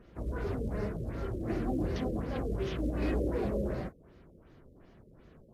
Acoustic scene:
subway station